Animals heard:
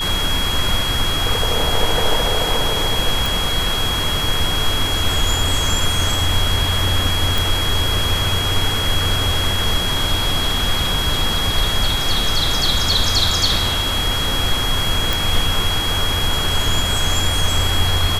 Blackburnian Warbler, Ovenbird, Red-eyed Vireo